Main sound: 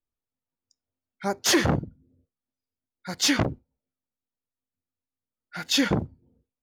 sneeze